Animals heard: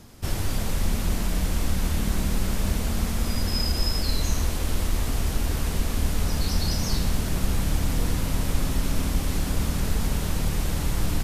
Black-throated Green Warbler, Magnolia Warbler